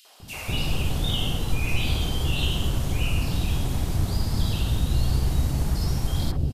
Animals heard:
Eastern Wood pewee, Red-eyed Vireo, Scarlet Tanager